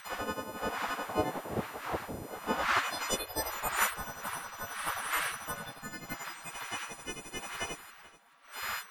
Series of industrial sounds from a virtual machine shop. Created in Granulab using real time adjustments of grain frequency, pitch and amplitude via midi and mouse. What is a malfunctioning pottery wheel doing in the machine shop, or is that a gyroscopic allusion?
synthesis, industrial, machine, texture, granular